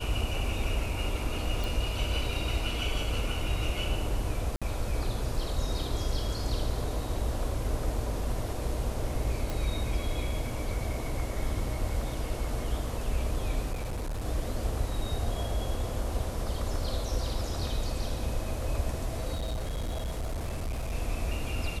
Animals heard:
Black-capped Chickadee, Northern Flicker, Ovenbird, unidentified bird